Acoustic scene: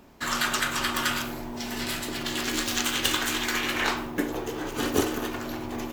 restroom